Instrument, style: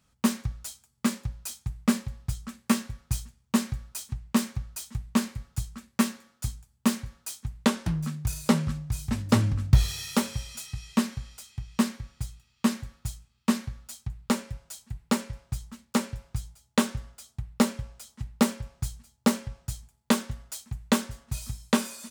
drum kit, rock